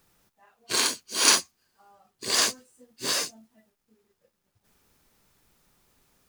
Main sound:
sniff